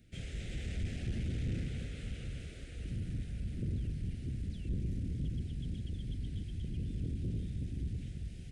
southcarolina exit102santee windy
Windy recording of me getting gas next to Santee Resort Inn recorded with DS-40 and edited in Wavosaur.